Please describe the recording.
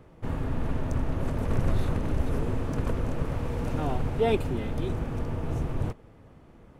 110819-enter to the center of hamburg
19.08.2011: twentieth day of ethnographic research about truck drivers culture. Hamburg in Germany. Noise of traffic and truck engine during the entrance to the center of Hamburg.
drone, street, truck, field-recording, engine, noise, traffic